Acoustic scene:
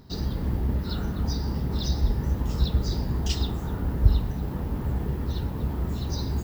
residential area